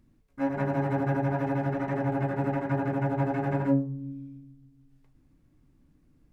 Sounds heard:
bowed string instrument, musical instrument, music